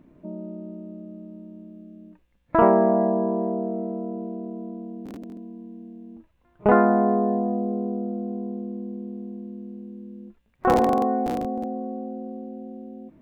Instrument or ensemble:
electric guitar